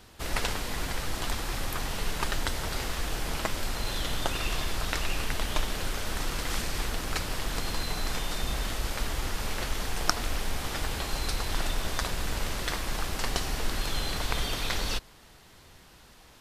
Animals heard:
American Robin, Black-capped Chickadee, Ovenbird